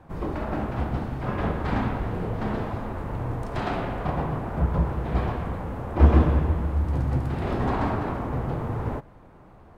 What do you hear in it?
under Leningradskiy bridge2
The roar of a bridge, when the cars drive over the bridge. Left river-side.
Recorded 2012-09-29 04:15 pm.